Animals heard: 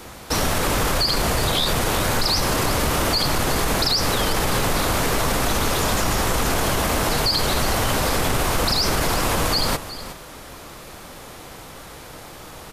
Dusky Flycatcher, MacGillivray's Warbler